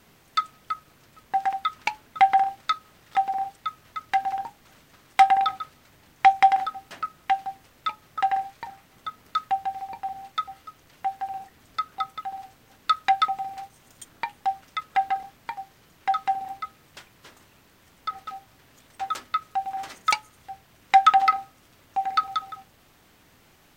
Windbell playing music during rain
ambient, bell, drops, field-recording, forest, house, nature, night, rain, relaxing, sound, water, wind, windbell